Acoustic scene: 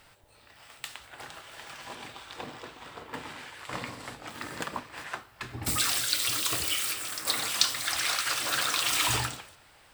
kitchen